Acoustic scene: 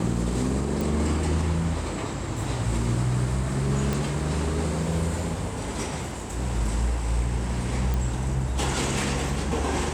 street